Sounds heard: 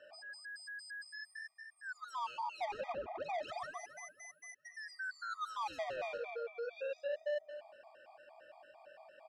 musical instrument, music